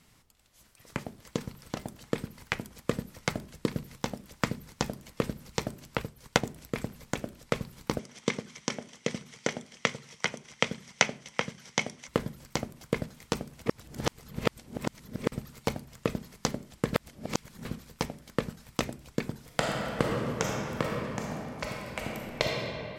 ceramic 17c boots run
Running on ceramic tiles: boots. Recorded with a ZOOM H2 in a bathroom of a house, normalized with Audacity.
footsteps, footstep, steps